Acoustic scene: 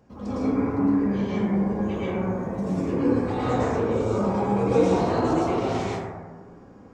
cafe